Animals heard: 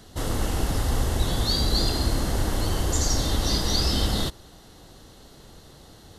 American Goldfinch, Black-capped Chickadee, Eastern Wood-Pewee